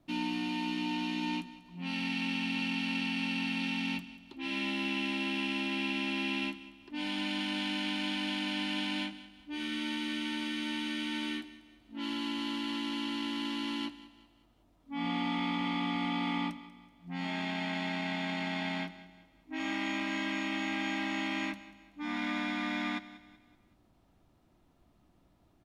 I sampled a small Magnus Chord organ. It's an electric instrument with a wind blower and the sound of an accordeon. First in the file are two sets of chords: first major, then minor. Followed by single tones, every 3 notes. With these it's simple to DIY a sample instrument for your favorite sequencer.